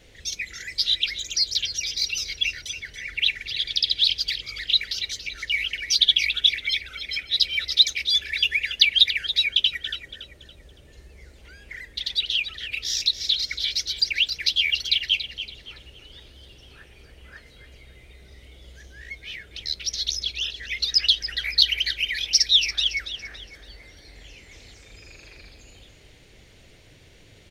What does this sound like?
2012 5 24 garden warbler
Long song of a Garden warbler (Sylvia borin) singing in spring time at the edge of a swamp ares near Dusseldorf, Germany. Vivanco EM35 over preamp into Marantz PMD 671.